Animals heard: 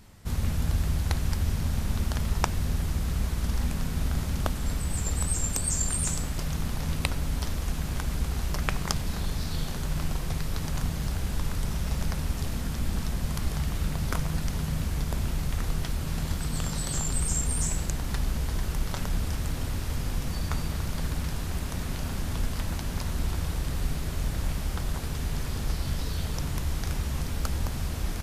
Black-throated Green Warbler, Blackburnian Warbler, Ovenbird